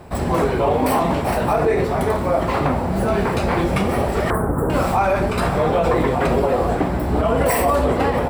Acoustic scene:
restaurant